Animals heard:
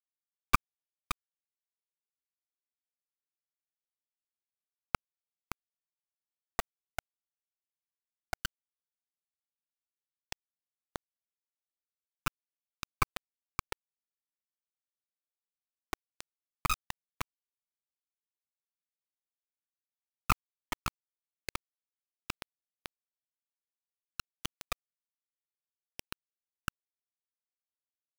Blue Jay